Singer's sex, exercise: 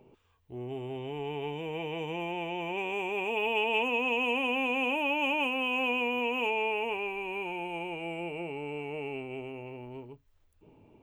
male, scales